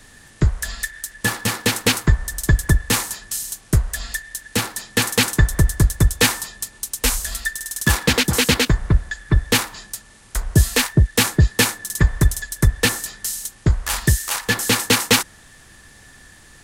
10 bars at 145 BPM. Dirty trap beat. Every bar is different...I found an old demo with tons of air and dirt and put some new clean drums over it and a bell-like sound on top. No compression.